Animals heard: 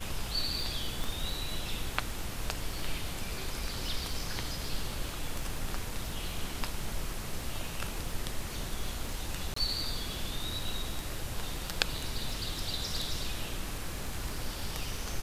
Black-throated Blue Warbler, Eastern Wood pewee, Ovenbird, Red-eyed Vireo